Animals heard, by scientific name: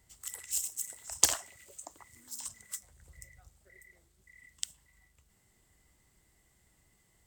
Oecanthus fultoni